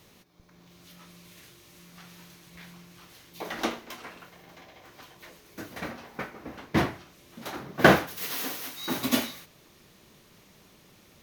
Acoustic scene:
kitchen